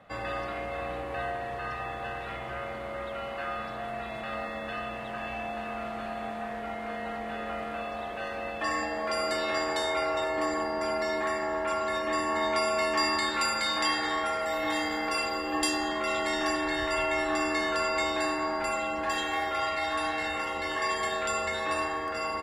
Church bells chime. St. Nicholas Cossack Cathedral in Omsk.
See also in the package
Duration: 7:01
Recorded: 11-02-2013.
Recorder: Tascam DR-40
church-bell, ring, ringing, cathedral